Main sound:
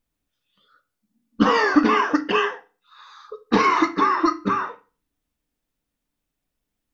cough